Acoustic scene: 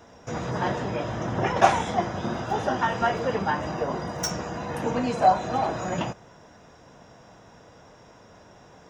subway